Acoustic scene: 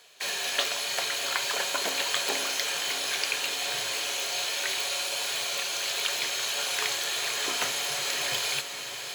restroom